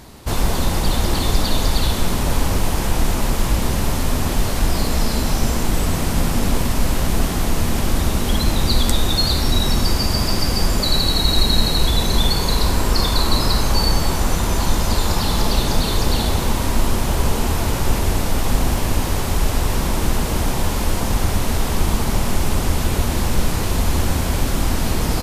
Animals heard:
Black-throated Blue Warbler, Ovenbird, Winter Wren